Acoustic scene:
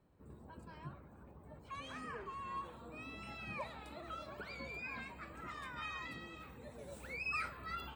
park